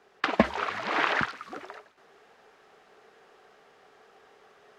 WATRSplsh rock splash 32 TK SASSMKH8020
Throwing various sized rocks into a large lake. Microphones: Sennheiser MKH 8020 in SASS
Recorder: Zaxcom Maxx
effect, gurgle, lake, rock, splash, sploosh, water